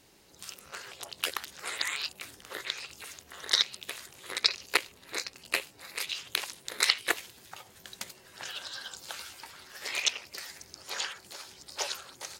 Extended squish sounds created with very wet paper towel.
goo, Marsh, muck, mud, Ooze, slogging, sound, Squish, Swamp